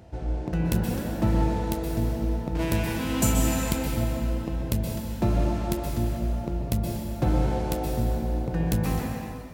cool swing.
Synths:Ableton live,reason,kontakt.
Sounds download: